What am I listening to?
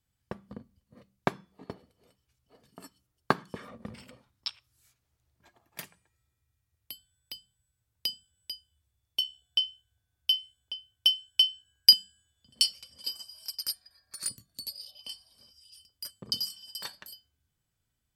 Indoor Beer Bottle Dishes Noises Various Miscellaneous
Miscellaneous sounds made by a beer bottle. Cap open, fork clink, etc.
indoor, kitchen, soundeffects, wood